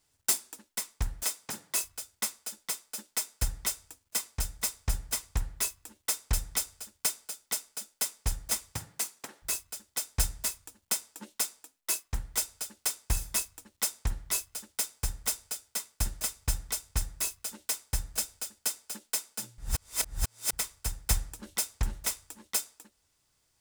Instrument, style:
drum kit, neworleans